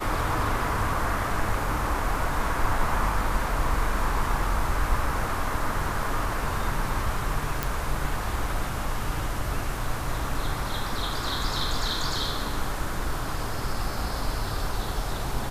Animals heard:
Ovenbird, Pine Warbler